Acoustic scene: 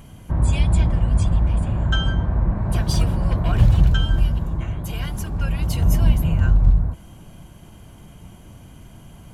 car